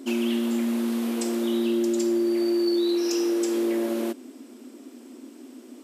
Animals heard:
Black-throated Green Warbler, Ovenbird, Red-eyed Vireo